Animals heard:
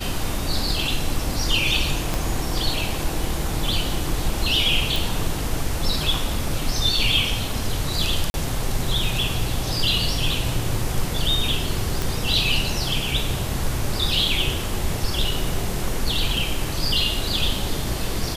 Chestnut-sided Warbler, Eastern Wood pewee, Red-eyed Vireo